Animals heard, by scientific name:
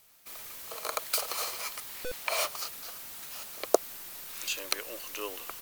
Tessellana tessellata